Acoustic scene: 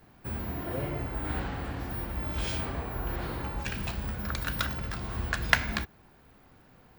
cafe